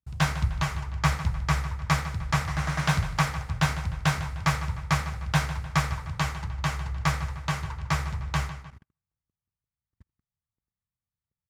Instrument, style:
drum kit, punk